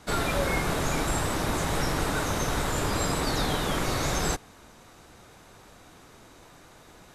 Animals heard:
Steely-vented Hummingbird, Yellow-backed Oriole